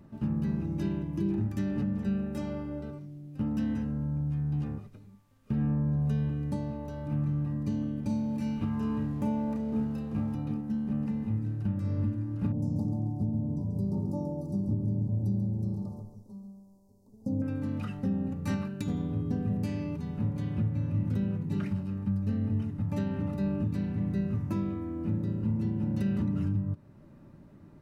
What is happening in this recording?
BCO - Guitar - 2021-06-04
Nylon string, acoustic guitar in open tuning.
acoustic, clean, C40, Yamaha, guitar, nylon